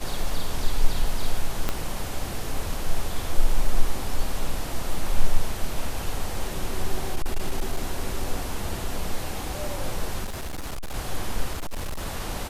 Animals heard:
Ovenbird